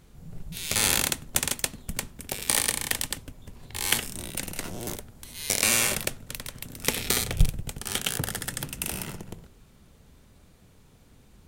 Me moving around in a plastic framed patio chair. I thought "This sounds like a pirate or ghost ship creaking" hmmmm.